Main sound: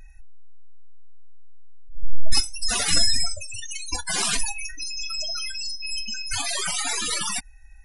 beep or bleep